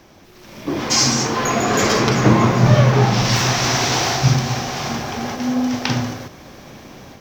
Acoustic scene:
elevator